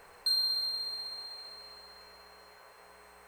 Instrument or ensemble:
piano